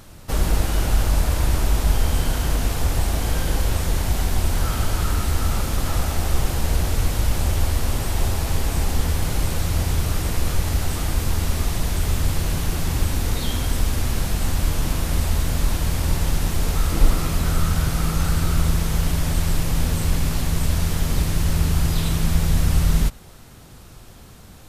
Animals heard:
American Crow, Blue-headed Vireo